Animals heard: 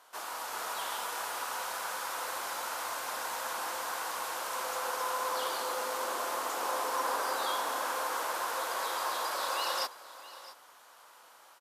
Blue-headed Vireo, Ovenbird